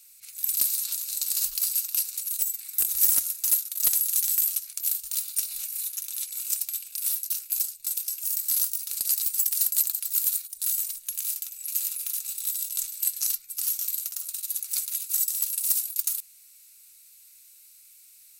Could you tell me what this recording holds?
coindrop-sample
4 layers of coins being dropped into palms, blended and panned forming a continuous clinking sound. Always fun to see what people get up to though, so post a link here with your work if you want to :)
coins, metal, gold, cash, jackpot, coin, clinking